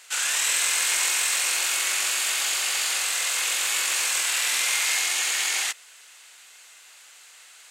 noise of a fairly old electric jigsaw of the brand Bosch / ruido de una sierra de calar vieja marca Bosch
machine, motor